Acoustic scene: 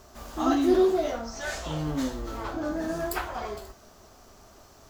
crowded indoor